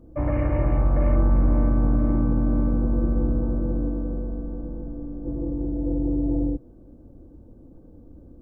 ab area atmos
atmospheric drones area 51 with suspense
ambient, atmospheres, drone, evolving, experimental, horror, pad, sound, soundscape